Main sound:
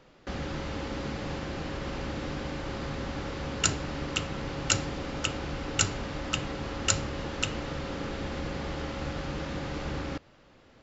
valve